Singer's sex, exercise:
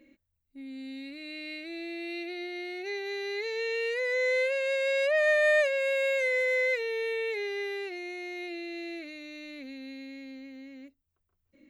female, scales